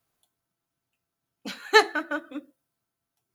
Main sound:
laughter